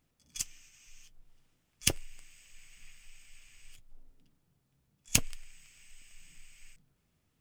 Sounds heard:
fire